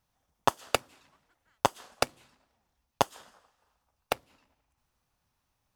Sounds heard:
fireworks, explosion